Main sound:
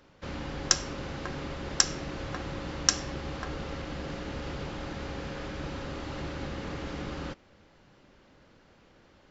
valve